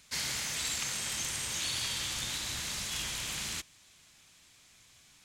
Ambient-01 JungleHills
ambient track of a jungle setting with light rain.
jungle, rain-forest, ambient